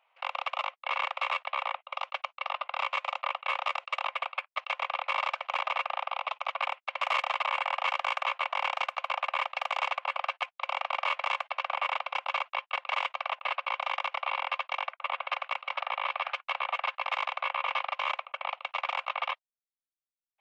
Radioactive Machine
Electric geiger counter ticking fast.
counter, digital, effect, electric, geiger, noise, radiation, radioactive, sound, tick, ticking